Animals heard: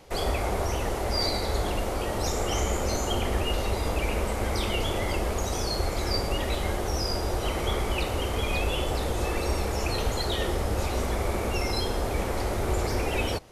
Gray Catbird